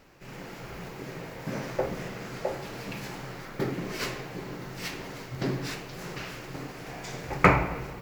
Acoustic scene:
restroom